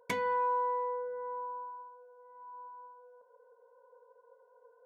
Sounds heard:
acoustic guitar, guitar, plucked string instrument, musical instrument, music